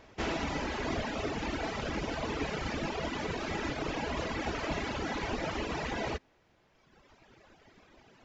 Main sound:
fan